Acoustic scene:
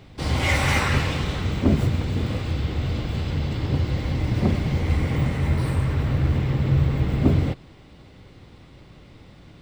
car